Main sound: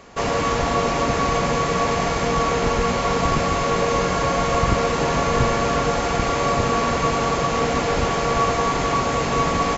fan